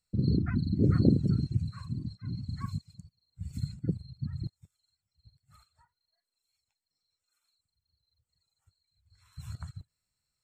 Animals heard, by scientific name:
Gryllus campestris